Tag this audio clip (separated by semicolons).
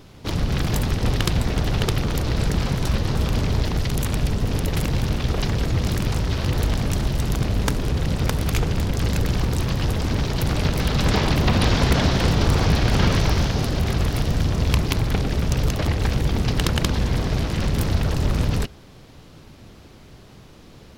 Wild-fire; Fire; Roaring-Flames; Flaming; Burning-house; House